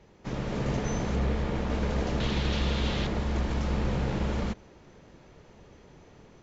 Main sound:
fan